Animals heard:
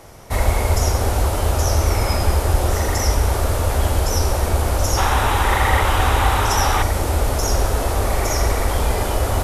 Eastern Kingbird, Red-winged Blackbird, Wood Thrush